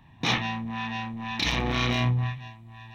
Some Djembe samples distorted
dark, distorted, distortion, drone, experimental, noise, perc, sfx